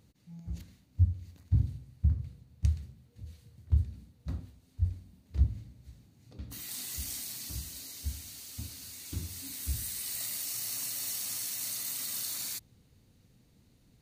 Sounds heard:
footsteps, phone ringing, running water